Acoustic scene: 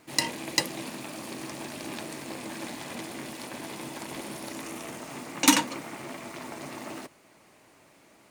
kitchen